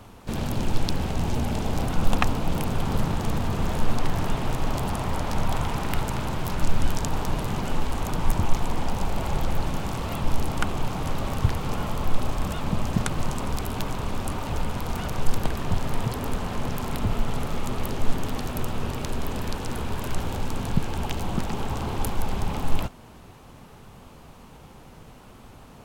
Lake Boga Evening
Recorded at Lake Boga in Victoria, Australia. There was a light shower.
Recorded using my Zoom H4 with a Rycote wind sock.
Australia, Boga, Lake-Boga, Murray, Murray-river, ambience, atmos, atmosphere, australian, birds, car, cars, distant-cars, evening, field-recording, industrial, lake, nature, night, pelican, pelicans, rain, river, rumble, wetlands